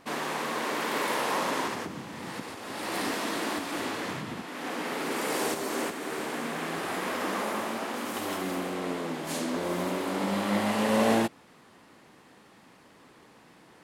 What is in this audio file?
Brazilain Street
It's 4:30 PM and the traffic is increasing as time goes by. Jardim Botanico Street. Thats my neighbourhood.